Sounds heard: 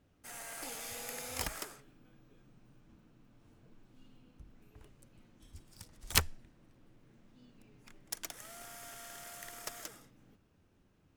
camera, mechanisms